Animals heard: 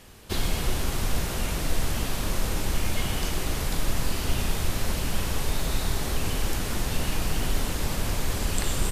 Blackburnian Warbler